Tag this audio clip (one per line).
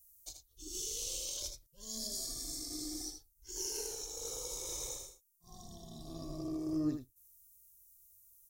growl
snarl